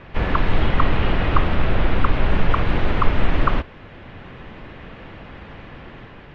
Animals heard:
Eastern Chipmunk